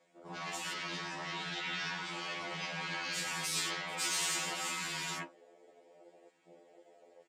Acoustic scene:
cafe